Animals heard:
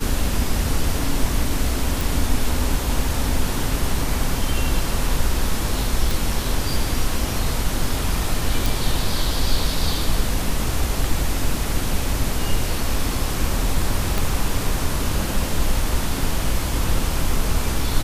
Hermit Thrush, Ovenbird